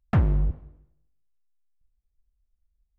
Clean Hardcore Kick (One-shot)
I layered this Hardcore kick putting more emphasis on the clarity of the kick and less on distortion.
Distorted, oneshot, Hardstyle, shot, One, Distortion, one-shot, Schranz, Hardcore, Kick, Techno, Bassdrum